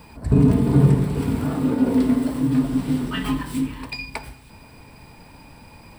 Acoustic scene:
elevator